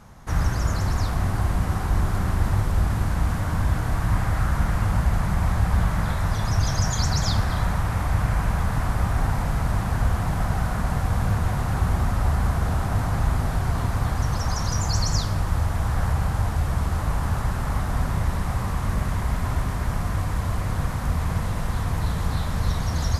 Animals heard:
Chestnut-sided Warbler, Ovenbird